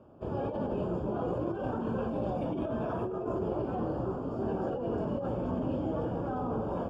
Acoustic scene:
crowded indoor